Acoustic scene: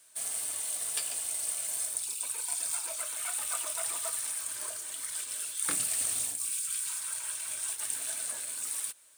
kitchen